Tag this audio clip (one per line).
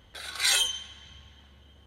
sword-slash
slash
movie
slice
sword
foley